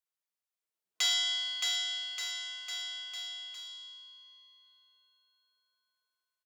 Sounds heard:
bell